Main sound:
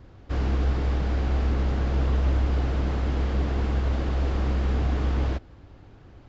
fan